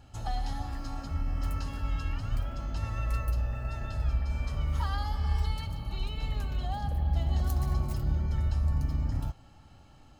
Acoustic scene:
car